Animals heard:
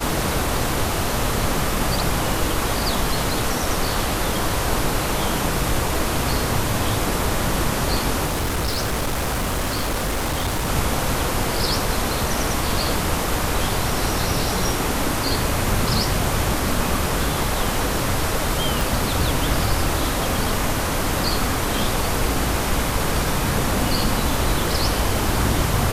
Dusky Flycatcher, MacGillivray's Warbler